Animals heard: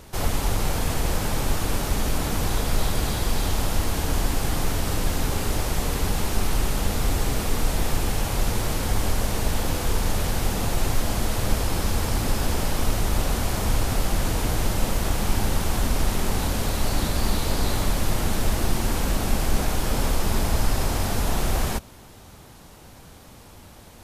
Dark-eyed Junco, Ovenbird